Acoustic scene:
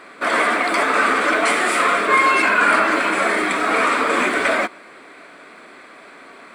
restaurant